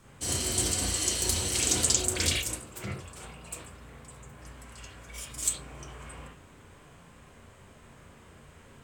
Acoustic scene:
kitchen